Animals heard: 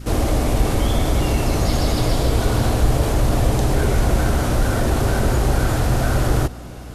American Crow, Eastern Towhee